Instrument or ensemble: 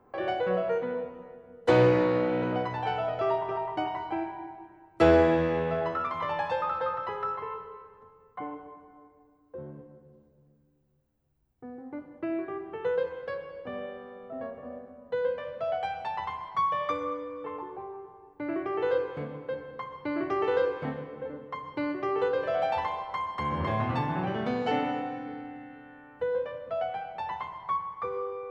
solo piano